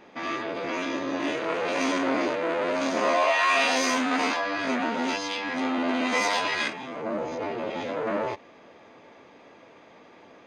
tk 11 mic scrape 3 amp 2
A heavily processed sound of a mic scraping on guitar strings.
electronic, guitar, music, processed